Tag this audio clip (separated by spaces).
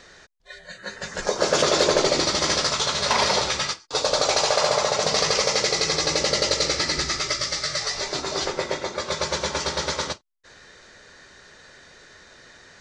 Street sounds field roadworks recording mobile RecForge